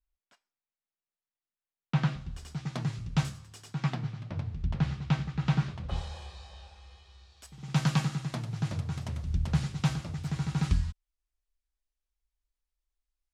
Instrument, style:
drum kit, hiphop